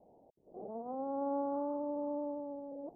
distort-meow
I made a cat sound like it was in the mating season by slowing down the "meow" and dropping it an octave.
miaow, meow, cat